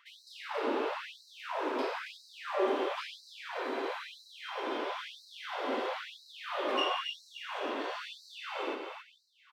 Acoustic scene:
subway station